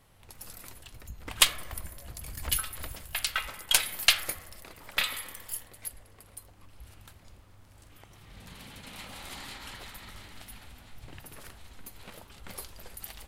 opening and sliding metal grid gate with key
Not he most interesting sound of the world, but our arrival to our inn while on vacations in the south of chile. metal sliding grid, mid day, keychain and lock, birds singing in the back. arrival to a calm place
calm, close, closing, door, entrance, gate, grid, key, keychain, keys, lock, locking, metal, open, opening, out-door, slide, sliding, sliding-door